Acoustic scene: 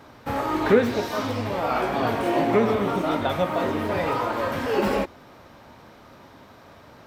crowded indoor